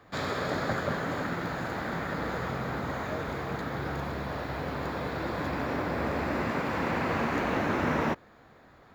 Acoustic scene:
street